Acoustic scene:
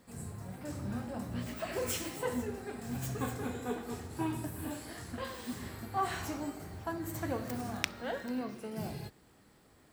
cafe